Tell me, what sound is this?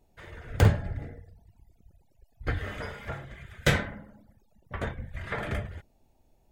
Opening and closing metal filing cabinet sliding cabinet door
Sliding open and close a metal filing cabinet sliding door.
filing, metal